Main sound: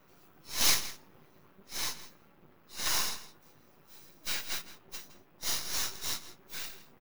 sniff